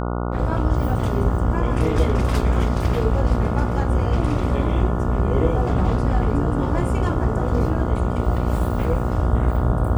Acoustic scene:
crowded indoor